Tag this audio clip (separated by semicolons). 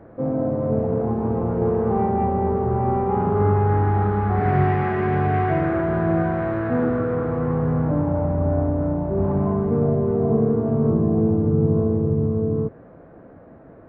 cartoon; creepy; fear; funny; game; ghost; goofy; halloween; haunted; horror; monster; organ; phantom; pumpkin; scary; score; silly; sinister; slow; soundtrack; spooky; suspense; thrill; vampire